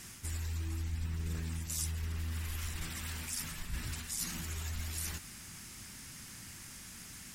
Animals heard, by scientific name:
Chorthippus brunneus